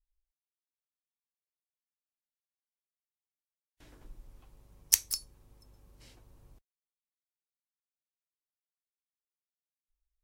The sound of an alien lizard eye blinking, could also be a metallic click
metallic, click, blink, eye, lizard